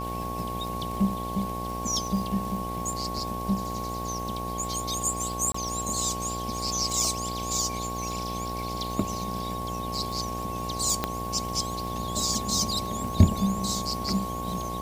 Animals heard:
Red-cheeked Cordonbleu, Tawny-flanked Prinia